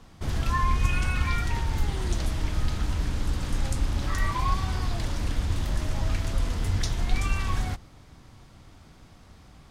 Kuba in a cat fight outside in the rain and thunder
Cat Fight in a Thunder Storm
1960s, a, Neumann, recorded, u87